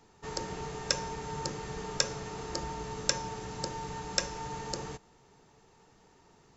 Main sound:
valve